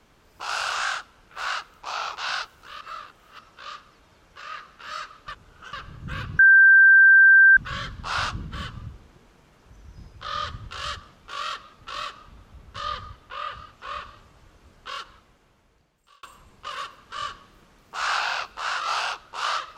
Zoom H6 shotgun recording on ravens squawking by a creek in rural Manitoba.